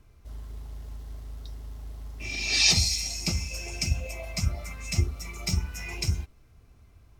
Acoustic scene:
car